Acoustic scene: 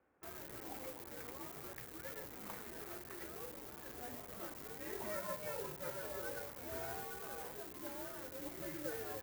crowded indoor